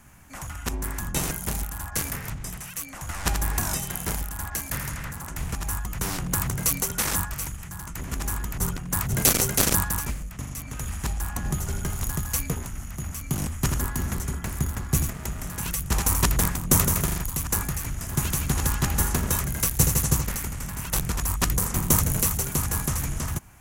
Sunny Cities and who they remind me off that I have been too in the past 5 years. Ambient Backgrounds and Processed to a T.
distorted, glitch, paste, atmospheres, rework, clip, ambient, backgrounds, saturated